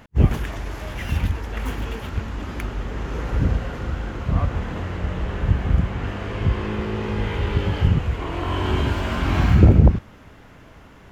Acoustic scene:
street